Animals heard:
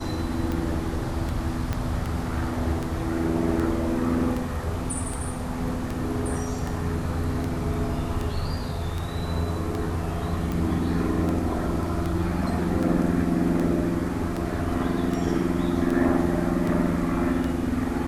American Robin, Eastern Wood-Pewee, Warbling Vireo, unidentified bird